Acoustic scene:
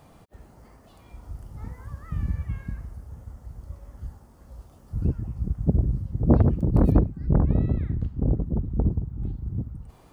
park